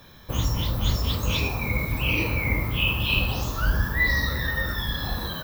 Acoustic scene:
park